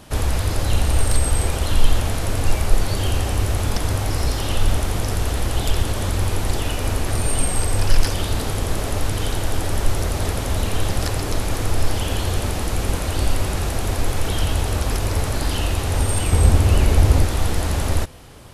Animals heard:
American Robin